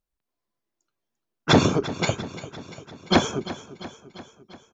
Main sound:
cough